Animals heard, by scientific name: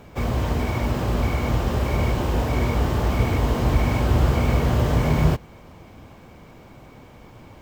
Oecanthus rileyi